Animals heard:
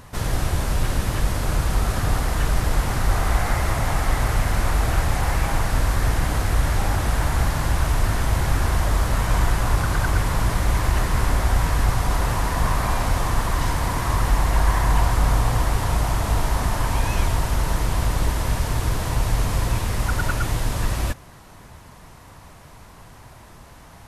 unidentified bird